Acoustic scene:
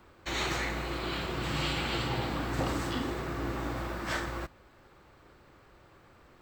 elevator